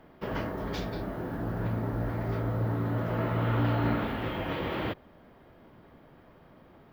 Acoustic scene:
street